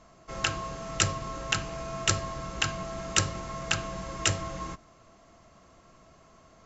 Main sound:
valve